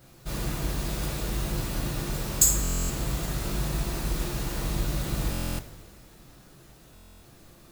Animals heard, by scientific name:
Eupholidoptera schmidti